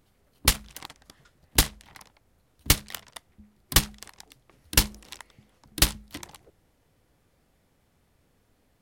Mysounds LG-FR Ewan- measuring instrument and plastic bag
CityRings, France, Rennes